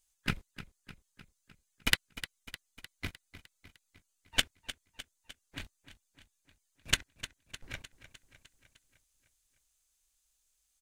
Plastic CD case opening and closing
This is merely the sound of a CD case opening and closing (if anyone is interested, it was the CD for the ending theme of the Cross Ange anime, sung by Eri Kitamura, though that doesn't change the sound...)
This kind of snapping sound can also be used for little things opening and closing. I used this sound for a medicine cabinet sound at one point.